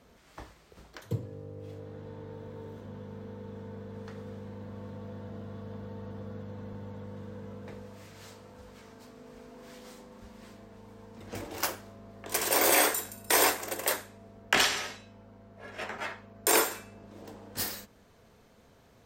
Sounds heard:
cutlery dishes, footsteps, microwave